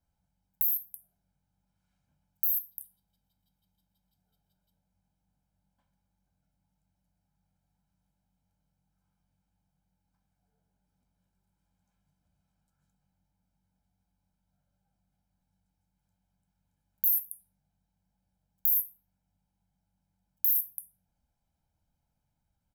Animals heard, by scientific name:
Isophya rhodopensis